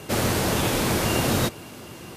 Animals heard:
Hermit Thrush, Red-eyed Vireo